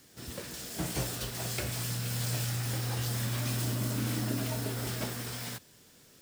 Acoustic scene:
kitchen